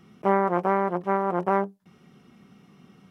EQ-Tru124 Trumpet
DuB HiM Jungle onedrop rasta Rasta reggae Reggae roots Roots
HiM, Jungle, reggae, DuB, onedrop, roots, rasta